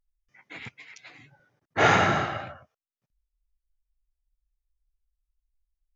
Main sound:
sigh